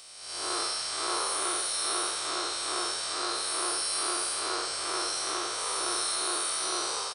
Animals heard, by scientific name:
Boana faber